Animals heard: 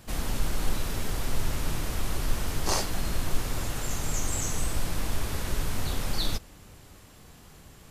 Blackburnian Warbler, Ovenbird